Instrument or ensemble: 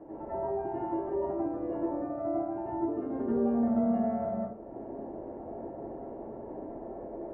solo piano